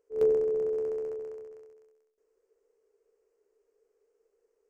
Kicking-effect-9
8-bit, rhythmic-effect, kicks, glitch-effect, glitch